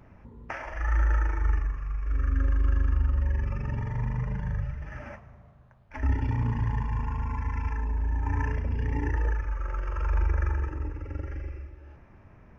Playing around with voices.